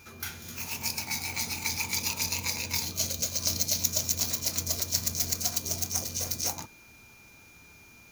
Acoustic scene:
restroom